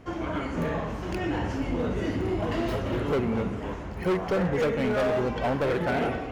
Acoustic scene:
restaurant